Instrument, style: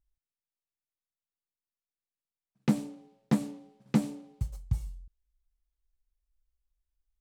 drum kit, funk